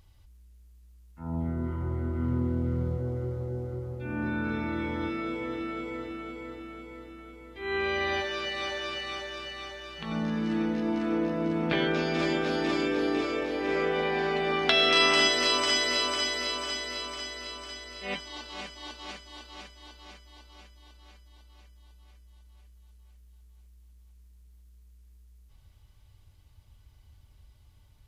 Parallel Harmonics 1
Guitar harmonics played on a Stratocaster with noiseless pickups and a DigiTech Pro Artist processor. Encoded in Cakewalk ProAudio9. Recorded 11/7/11:30PM EST. ZZZZzzzz.
harmonics, guitar